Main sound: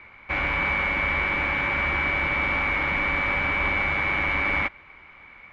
pump